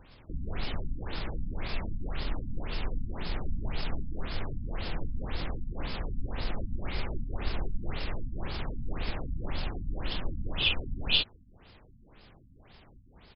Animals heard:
Blackburnian Warbler, Ovenbird, Red-eyed Vireo